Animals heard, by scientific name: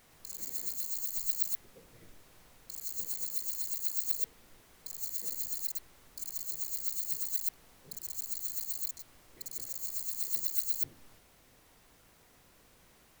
Parnassiana coracis